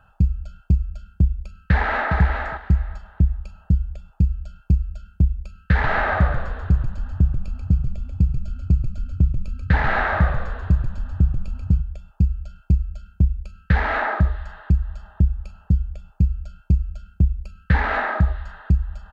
Game loops 001 only drums loop 120 bpm
120, bpm, drums, electronic, game, loop, loops, music, synth